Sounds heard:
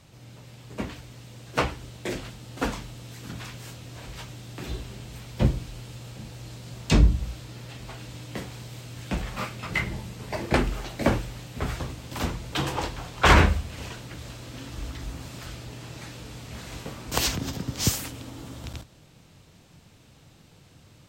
footsteps, wardrobe drawer open close, window open close